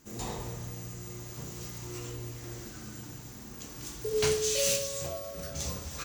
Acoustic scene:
elevator